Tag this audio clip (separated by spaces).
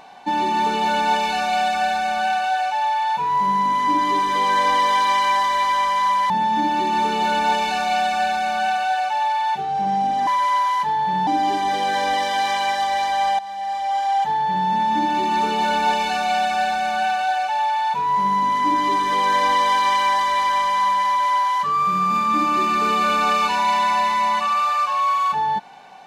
background calming music Orchestra